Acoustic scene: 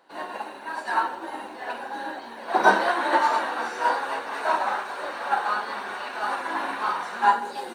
cafe